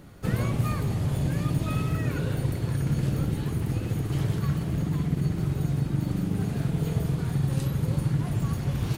Malioboro at night. Becaks, bikes and pedestrian passing. Recorded with a Zoom H4N.